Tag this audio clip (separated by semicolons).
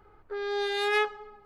sampling; alive; recording; midi